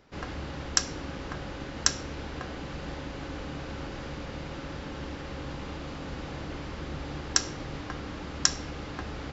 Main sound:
valve